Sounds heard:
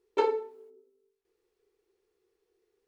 bowed string instrument, musical instrument, music